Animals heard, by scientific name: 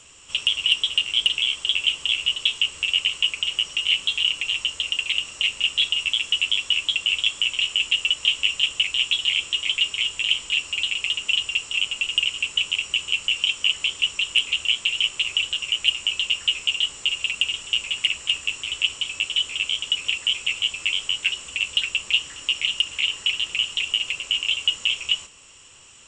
Sphaenorhynchus surdus